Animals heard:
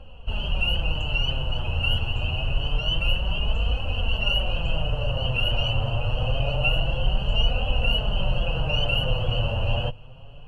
Northern Cardinal